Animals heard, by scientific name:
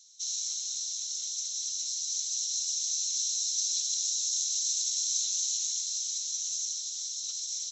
Magicicada cassini